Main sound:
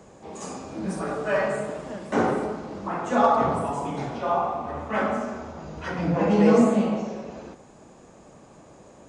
speech